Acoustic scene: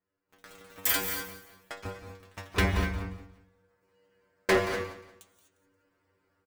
kitchen